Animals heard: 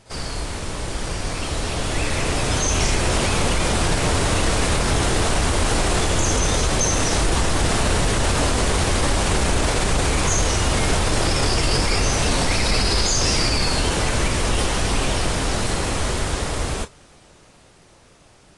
Black-headed Grosbeak, Chestnut-backed Chickadee, Hermit Warbler, Orange-crowned Warbler